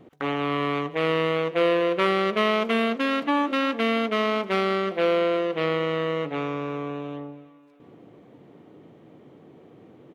Sax Tenor - D minor - scale-bad-rithm-staccato-minor-harmonic
Part of the Good-sounds dataset of monophonic instrumental sounds.
instrument::sax_tenor
note::D
good-sounds-id::6243
mode::harmonic minor
Intentionally played as an example of scale-bad-rithm-staccato-minor-harmonic